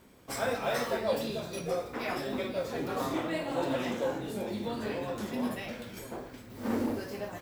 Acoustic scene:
restaurant